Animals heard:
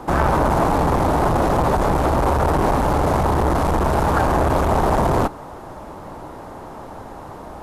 Canada Goose